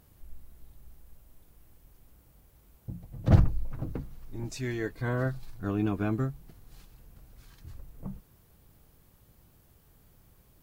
PVO INT CAR doors windows X
Please note to engage END FIRE in decode (the mic was pointed for on Z axis and not compensated for during record). Interior backseat POV. honda civic 2006. alternating opening and shutting doors and windows.
auto, car, door, interior